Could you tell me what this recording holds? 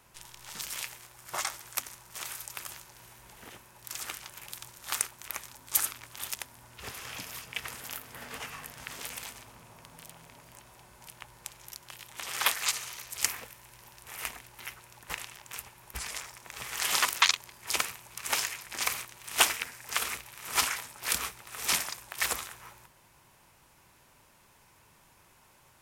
I recorded this sound back in 2007. This was made by smashing a few bananas onto a desk.